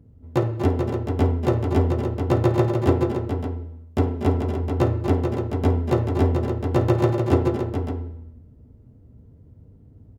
Krucifix Productions 2018 African Drum Beat
Just an African sounding drum loop that I composed